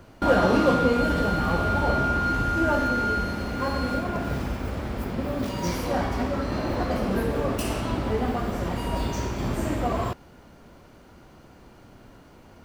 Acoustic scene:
cafe